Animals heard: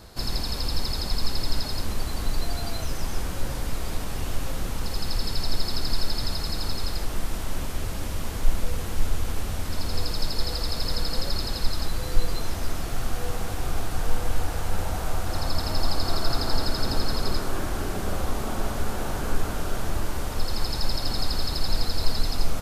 Dark-eyed Junco, Yellow-rumped Warbler